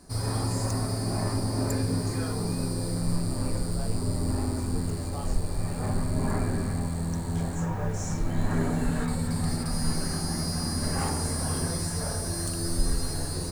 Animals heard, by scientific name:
Neocicada hieroglyphica